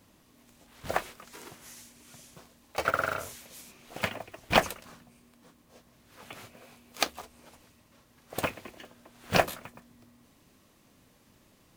Sitting in computer chair-GAIN 02-01
Sitting in a computer chair